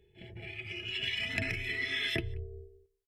Tweezers recorded with a contact microphone.